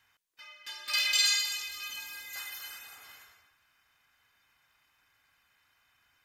Pipe drop then roll on concrete floor of warehouse.
industrial, pipe, warehouse